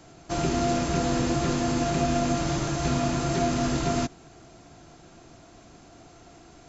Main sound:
slide rail